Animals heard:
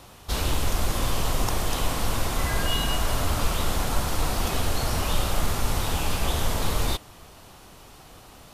Chestnut-sided Warbler, Ovenbird, Red-eyed Vireo, Wood Thrush